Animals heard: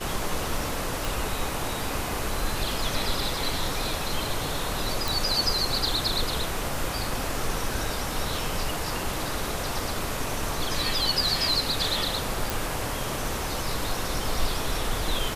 Green-tailed Towhee, Red-breasted Nuthatch, Steller's Jay, Yellow-rumped Warbler